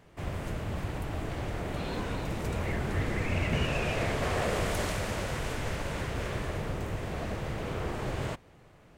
Ambisonics (surround) field recording at Polleide at the Sotra Island west of Bergen, Norway, on Christmas Day 2011 as the hurricane Dagmar is approaching. The epicenter of the hurricane hit the coast further north causing substantial damages.
This file has been uploaded in three versions: 4-channel ambisonic B-format, binaural decoding using KEMAR HRTF, and a regular stereo decoding. This is the binaural version
Equipment: SoundField SPS200, Tascam DR640. Decoding is done using the Harpex plugin.